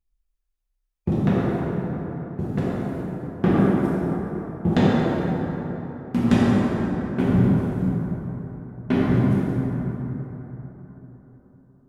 Footsteps on Metal Platform Wearing Brogues 2
Recording of me walking on the bottom of a metal wheelbarrow whilst wearing brogues.
Low frequency rumbly thumping against metal, with mid frequency slap of shoe.
Recorded with a Zoom H4N Pro field recorder.
Corrective Eq performed.
This could be used for the action the sound suggests, or for someone walking over a metal walkway.